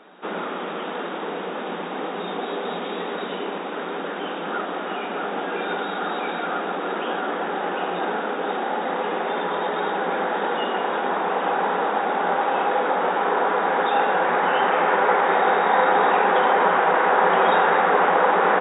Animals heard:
American Crow, Black-capped Chickadee, Gray Catbird